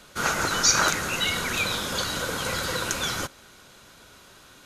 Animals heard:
Red-billed Leiothrix